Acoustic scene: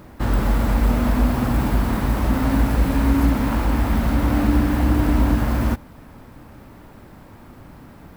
street